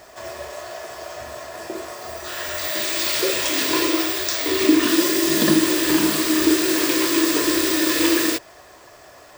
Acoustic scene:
restroom